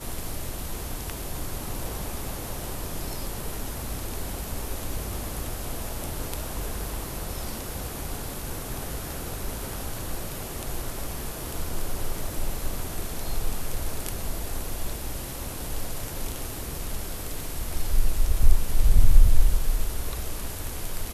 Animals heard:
Hawaii Amakihi